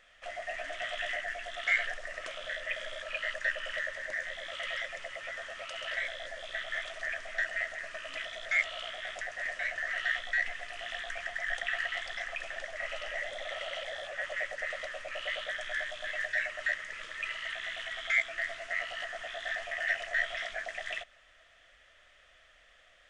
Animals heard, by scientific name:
Boana bischoffi, Leptodactylus latrans, Rhinella icterica, Sphaenorhynchus surdus